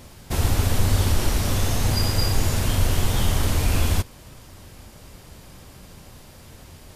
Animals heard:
Black-throated Green Warbler, Scarlet Tanager